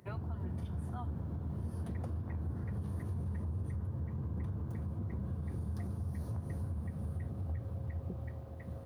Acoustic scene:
car